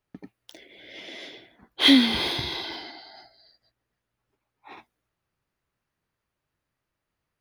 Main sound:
sigh